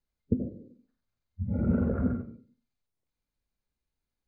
Rock Sound Effect made with porcelain and rough ground.